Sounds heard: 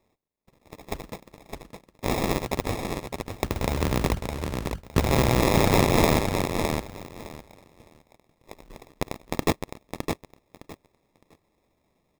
packing tape and duct tape, domestic sounds and home sounds